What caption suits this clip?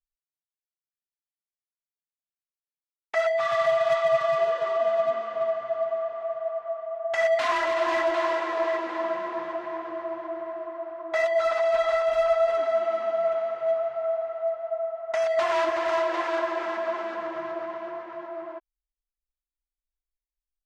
Interstate Synth Stabs
Eerie synth stabs distorted with ohmicide.
[BPM: 120]
[Key: G minor]
Reverb, synth, BPM, FX, G, Highway, 120-BPM, SFX, Minor, Techno, distorted, Ohmicide, Dark, 120, Ohm-Force, Rvb, Horror, Eerie, Loop, G-minor